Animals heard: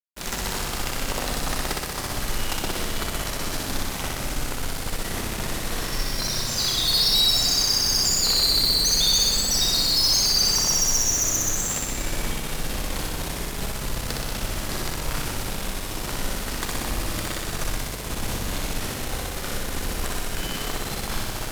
Black-throated Green Warbler, Hermit Thrush, Winter Wren